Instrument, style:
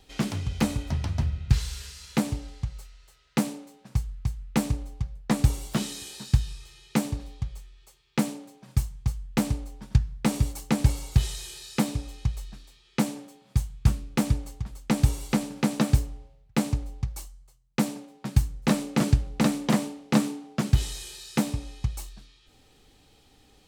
drum kit, funk